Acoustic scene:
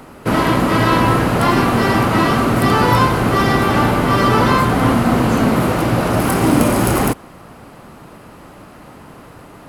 subway station